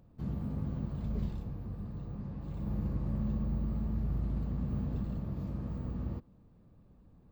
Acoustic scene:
bus